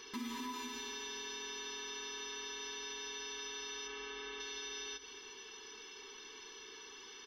Rewind Block Swap 02
synthetic-atmospheres, ethereal